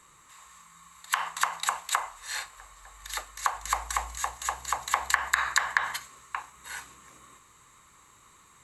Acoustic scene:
kitchen